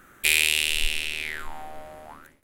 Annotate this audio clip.
jewharp recorded using MC-907 microphone
oneshot, jewharp